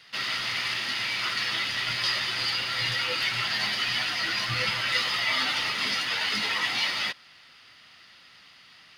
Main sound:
sigh